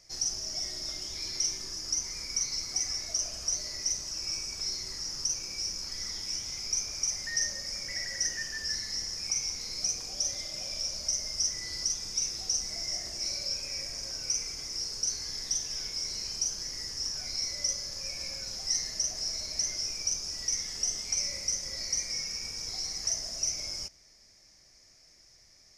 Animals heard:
Black-faced Antthrush, Dusky-capped Greenlet, Hauxwell's Thrush, Long-billed Woodcreeper, Plumbeous Pigeon